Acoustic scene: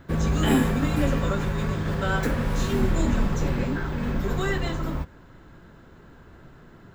bus